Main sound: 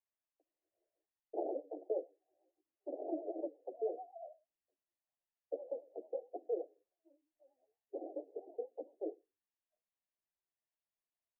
cough